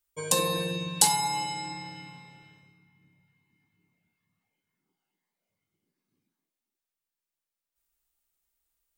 Westminster Quarters, Part 5 of 5
Plastic pen striking sequence of four rods from this set of grandfather clock chimes:
Roughly corresponds to D#4, A#4, C5, G#4 in scientific pitch notation, which is a key-shifted rendition of the fifth grouping from the Westminster Quarters:
big-ben, grandfather, westminster-chimes, westminster, music, chimes, tune, hour, clockwork, clock, time, westminster-quarters, chiming, cambridge-quarters, strike, chime, grandfather-clock